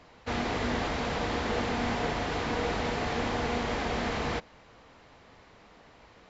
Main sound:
fan